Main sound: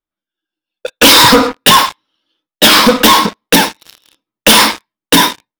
cough